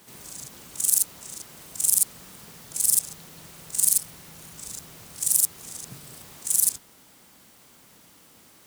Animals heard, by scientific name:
Euchorthippus declivus